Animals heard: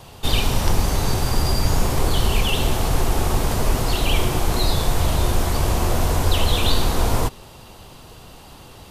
Black-throated Green Warbler, Red-eyed Vireo